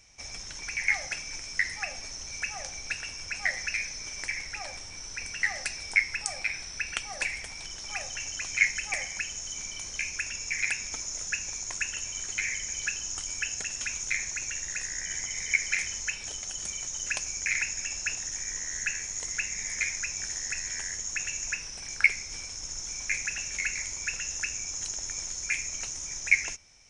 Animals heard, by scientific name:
Leptodactylus podicipinus, Physalaemus cuvieri, Pithecopus azureus